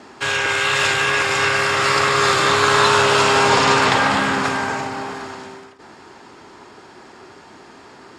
snowmobiles pass by medium speed nice thin
snowmobiles, by, medium, pass, speed